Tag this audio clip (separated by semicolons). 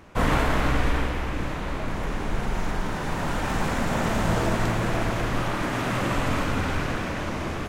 road; traffic; street; cars